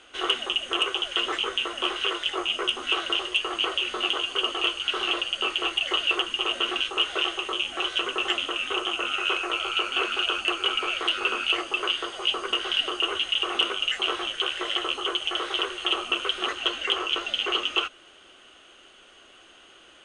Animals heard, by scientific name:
Boana bischoffi, Boana faber, Dendropsophus nahdereri, Physalaemus cuvieri, Scinax perereca, Sphaenorhynchus surdus